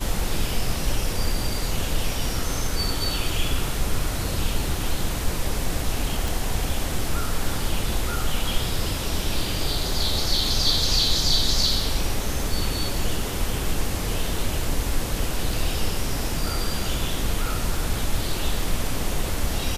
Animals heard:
American Crow, Black-throated Green Warbler, Ovenbird, Red-eyed Vireo